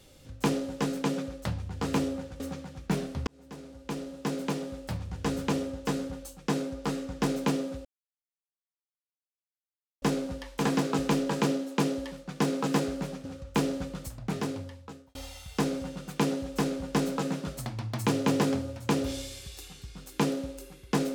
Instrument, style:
drum kit, latin